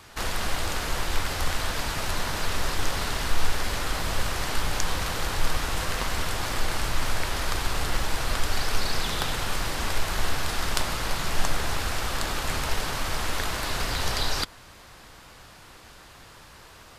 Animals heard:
Mourning Warbler, Ovenbird